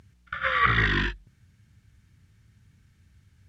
beast-sigh-03
friction, idiophone, wood, daxophone